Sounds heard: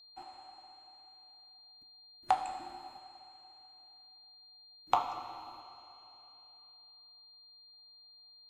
raindrop, drip, rain, water, liquid